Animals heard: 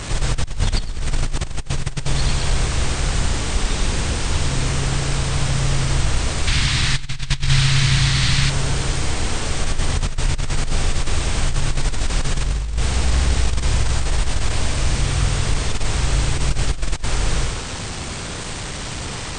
Eurasian Skylark